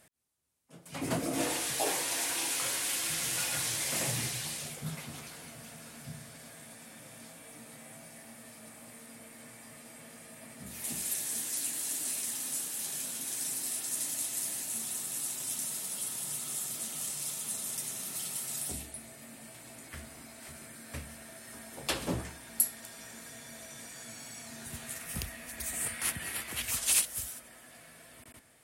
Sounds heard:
footsteps, running water, toilet flushing, window open close